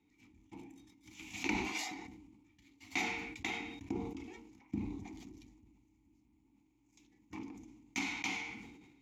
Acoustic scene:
kitchen